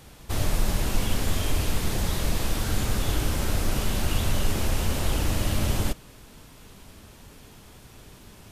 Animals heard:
Red-eyed Vireo